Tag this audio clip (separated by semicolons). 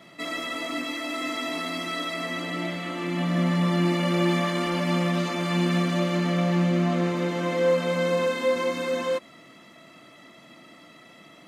Level-loading; voices; ethnic; dramatic; scary; Loading; gothic; nightmare; classical; drama; creepy; atmos